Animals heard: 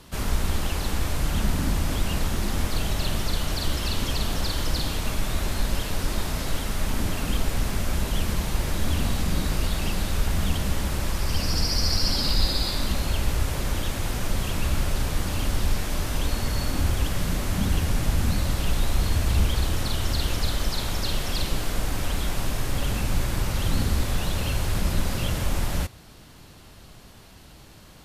Black-throated Green Warbler, Eastern Wood pewee, Ovenbird, Pine Warbler, Red-eyed Vireo